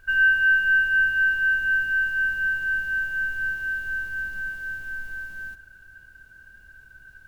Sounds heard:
musical instrument, music